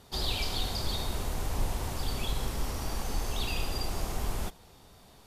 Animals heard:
Black-throated Green Warbler, Ovenbird, Red-eyed Vireo